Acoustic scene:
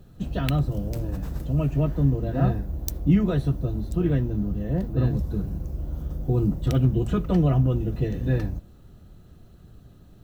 car